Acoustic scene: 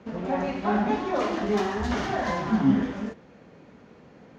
crowded indoor